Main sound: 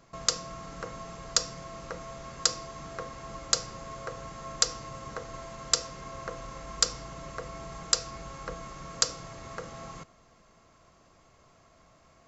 valve